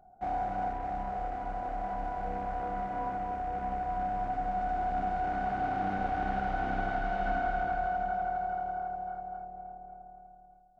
this a unused sounddesign file made for Artist Björn Peng.
he wanted a sound rising effect similar heared in a various zombie movie trailer.
i was trying it...this is the one of 5 results.
Used:
- IL Harmor
- Absynth 5
- Free Cwejman S1 Sample
- Free Kickdrum Sample with distorsion
some effects and automation
design, cinematic, shot, impact, score, sound